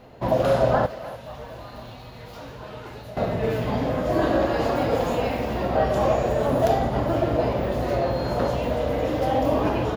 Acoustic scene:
subway station